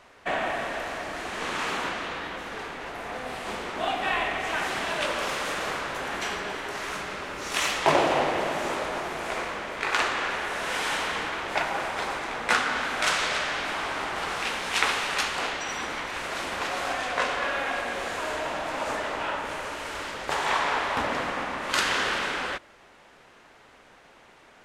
Hockey game behind goal wide 2
Empty hockey stadium where a few locals play a regular game.
skating, players, Ice, shouting, hockey, stick, cracking, man